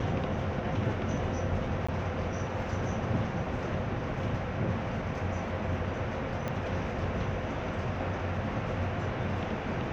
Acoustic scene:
bus